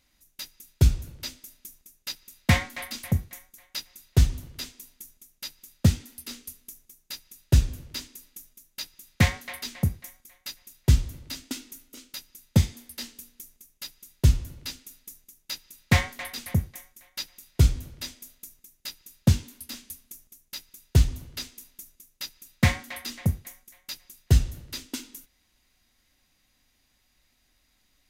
Laba Daba Dub (Drums)
Roots Rasta DuB
DuB, Rasta, Roots